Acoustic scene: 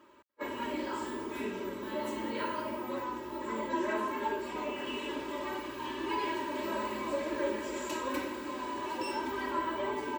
cafe